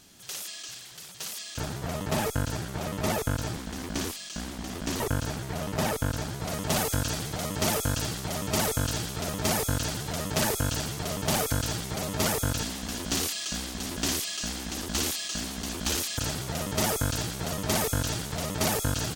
one shot acid loop
Loop, Techno, Acid, shot